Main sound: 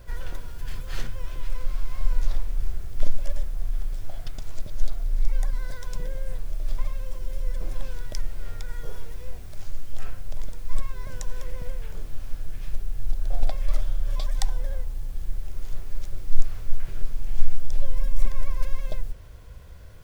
mosquito